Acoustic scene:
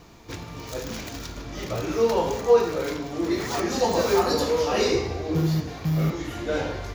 restaurant